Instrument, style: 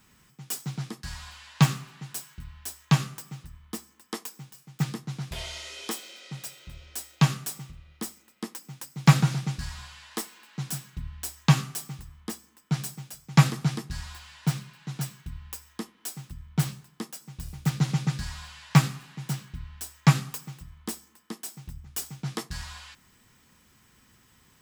drum kit, funk